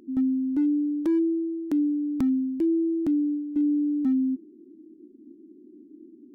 "Au Clair de la Lune"